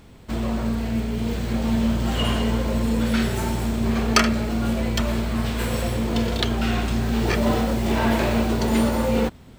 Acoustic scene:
restaurant